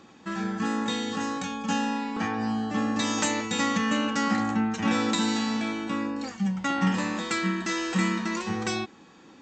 An Original Composition for a Collab with Dan Lucaz the winner of my Audacity challenge. Key Of A.